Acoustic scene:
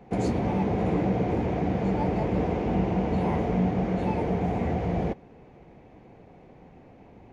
subway